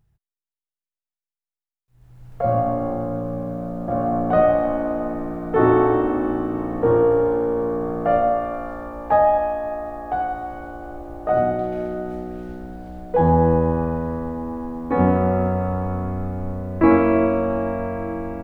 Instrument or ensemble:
solo piano